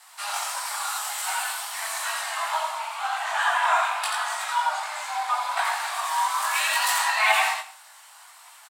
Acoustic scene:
crowded indoor